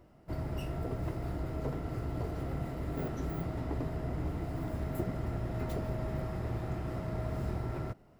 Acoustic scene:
subway